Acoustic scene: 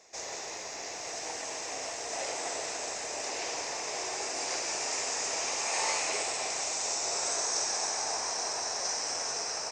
street